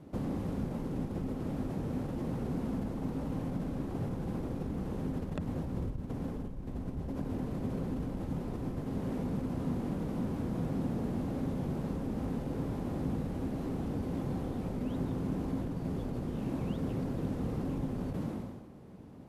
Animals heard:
Eurasian Skylark